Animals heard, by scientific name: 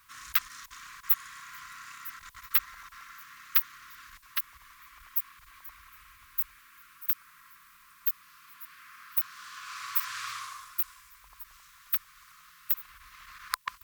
Steropleurus brunnerii